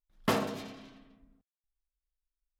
Metal Hit 2
Hitting the side of a metal wheelbarrow with an axe. Could be used for a car crash, metal dumpster, all kinds of large metallic impacts.
hit, metallic, impact, car, thud